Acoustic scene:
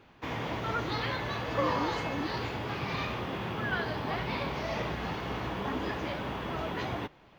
residential area